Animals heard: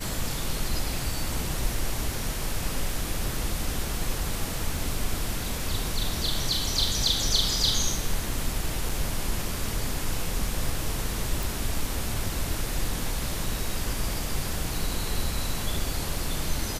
Black-throated Green Warbler, Ovenbird, Winter Wren